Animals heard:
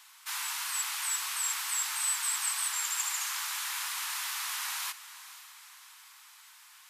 Golden-crowned Kinglet